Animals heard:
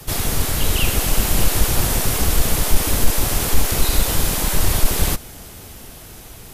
Red-eyed Vireo